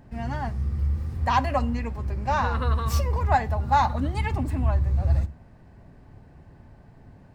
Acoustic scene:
car